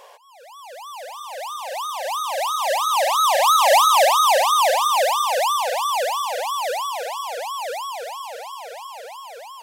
Siren Doppler
A synthesized siren sound approaches and departs with doppler (pitch shifting) effect. No atmos. No L/R panning.